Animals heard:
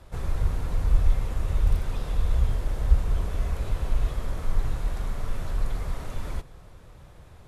Red-winged Blackbird